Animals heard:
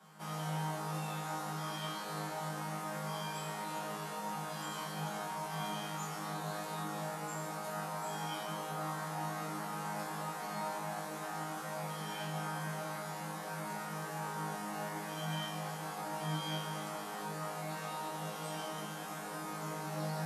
Black-capped Chickadee, Blue Jay, Swamp Sparrow